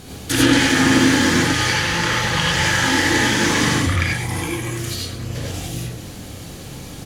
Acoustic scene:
restroom